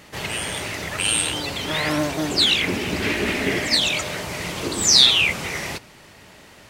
ambiance near a Visitor center at Doñana wetlands, south Spain. Mostly bird calls (sparrows, thrushes...).Soundman OKM and Sony MZ-N10 MD
ambiance, autumn, binaural, birds, marsh, nature, sparrows, thrush